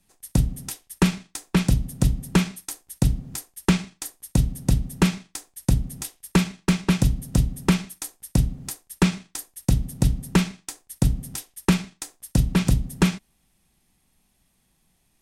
downtempo or hip-hop drum loop. Drum loop created by me, Number at end indicates tempo
downtempo, loop, hip-hop, drumloop, beat, drum